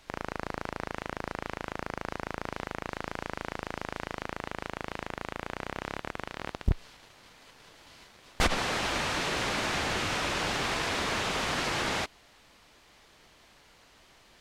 Electro-magnetic interference from the Colorino Talking Color Identifier and Light Probe when held near the internal Ferrite antenna on the back right of a 13-year-old boombox near the bottom of the AM broadcast band. You first hear the device inactive being brought near the radio with a bit of computer EMI in the background. This gives a low buzz of stacato clicks. At about 00:08 I remove one of the tripple-A batteries and the pulse-train quickens, rising in pitch briefly, then diesels out to a few clicks and you hear a thump. At 00:10 the battery is reconnected and you hear the white noise that means the device is in standby, which usually happens if you've just used it or inserted the batteries.